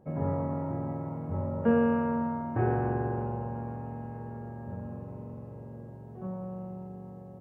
Melodic piano released as part of an EP.
melodic, piano